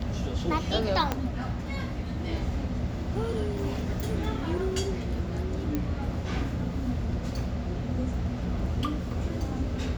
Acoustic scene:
restaurant